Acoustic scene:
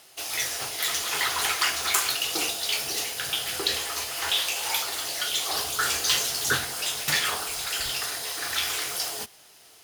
restroom